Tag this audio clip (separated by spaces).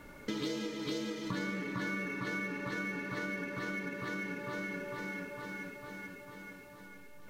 drone guitar vibrato delay phase ambient pitch echo shoegaze